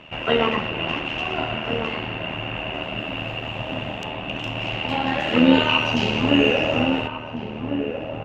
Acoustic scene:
elevator